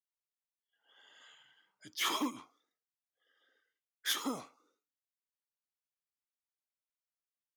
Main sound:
sneeze